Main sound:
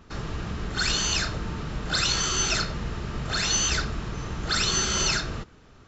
slide rail